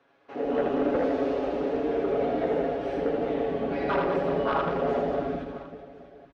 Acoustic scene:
subway station